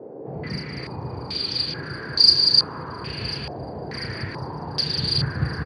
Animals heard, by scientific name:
Gryllus campestris